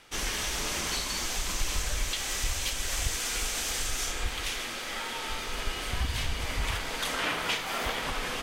The sound of a train entering an outdoor above ground station.
subway, train, arrive